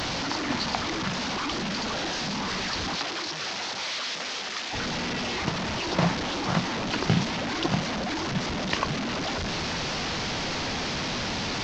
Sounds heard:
livestock and farm animals and working animals, animal